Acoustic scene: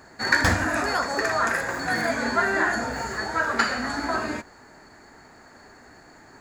cafe